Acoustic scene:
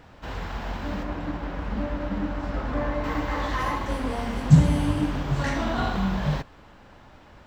cafe